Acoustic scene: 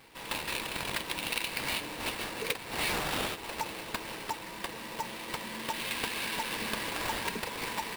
car